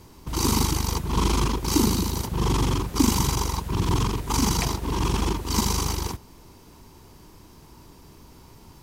Purring Cat - Schnurrende Katze
Out of my sound archive from my lovely cat Speedy (R.I.P)
Purring, Cat, Animal